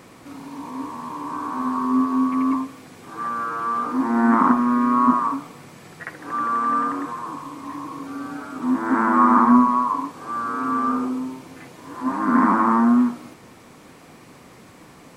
Bullfrog orchestra
a few bullfrogs singing together in a carpark in HK.
night, Rana-catesbeiana